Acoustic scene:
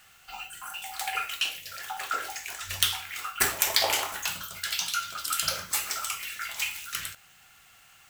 restroom